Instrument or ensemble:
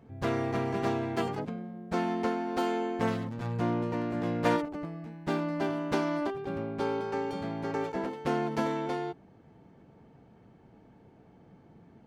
acoustic guitar